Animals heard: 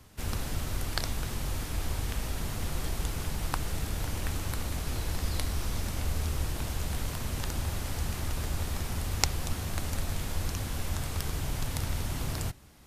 Black-throated Blue Warbler